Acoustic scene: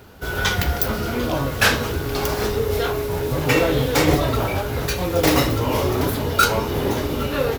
restaurant